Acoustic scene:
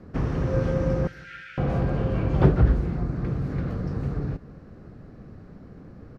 subway